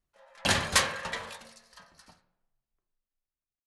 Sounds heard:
crushing